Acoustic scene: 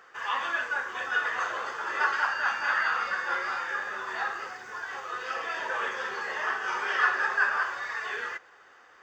crowded indoor